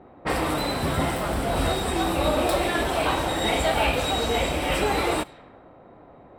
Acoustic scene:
subway station